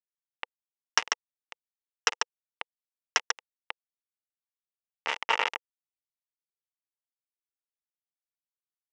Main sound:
valve